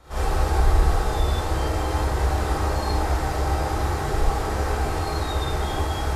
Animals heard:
Black-capped Chickadee